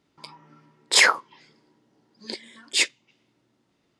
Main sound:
sneeze